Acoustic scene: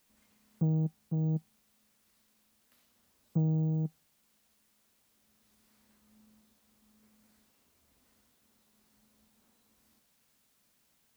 residential area